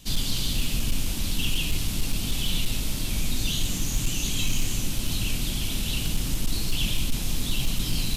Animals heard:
Black-and-white Warbler, Black-throated Blue Warbler, Ovenbird, Red-eyed Vireo